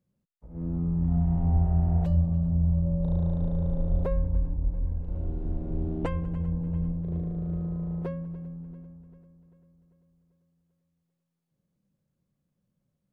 Low Bassy Ambiance
Edited, Mastered